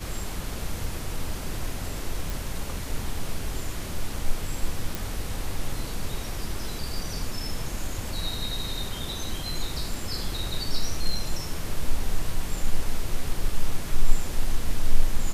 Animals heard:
Brown Creeper, Winter Wren